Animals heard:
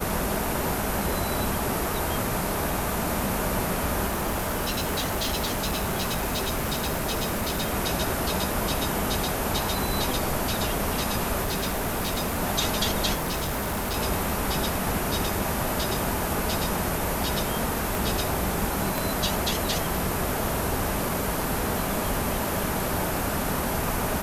White-crowned Sparrow, unidentified bird